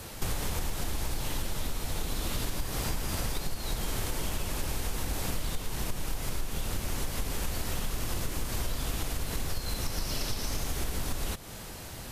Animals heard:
Black-throated Blue Warbler, Eastern Wood pewee, Red-eyed Vireo